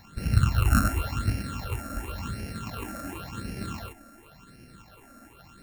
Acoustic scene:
park